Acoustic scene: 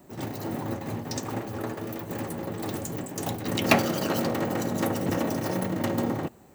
restroom